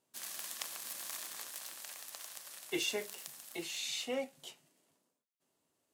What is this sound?
Sizzle Milk burning in a pan
boil, cook, fry, frying, gas, hot, milk, oil, pot, sizzle, steam